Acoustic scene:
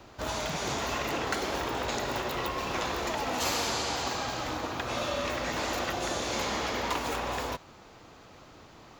crowded indoor